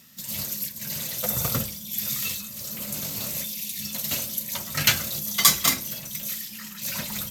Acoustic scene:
kitchen